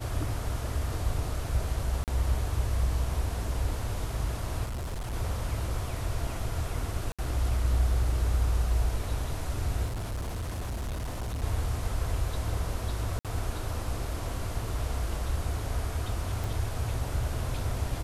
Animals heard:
Red-winged Blackbird